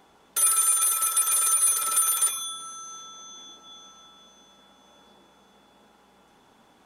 Old Rotary Phone Ringing - Western Electric Bell 500 phone
Rotary phone ringing from a 1950s Western Electric 500 telephone. Telephone brass bells ringing. Bell Northern Electric model 500 phone.